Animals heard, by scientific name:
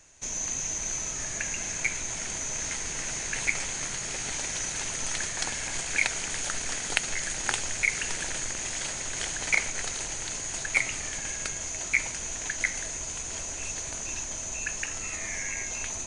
Leptodactylus podicipinus, Physalaemus albonotatus, Pithecopus azureus